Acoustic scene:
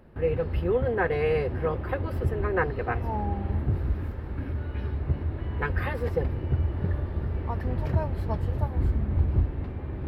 car